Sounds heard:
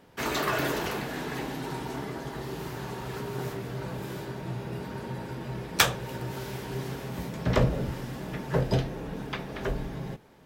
door open close, light switch, toilet flushing